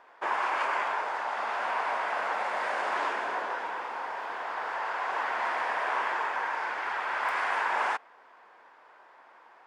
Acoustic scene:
street